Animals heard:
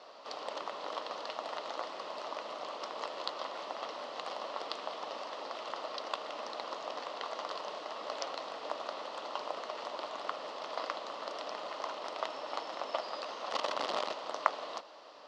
Black-throated Green Warbler